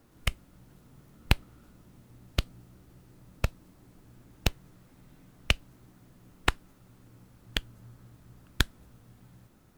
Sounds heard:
hands